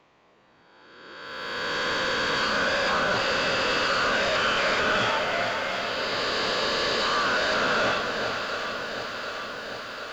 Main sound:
cough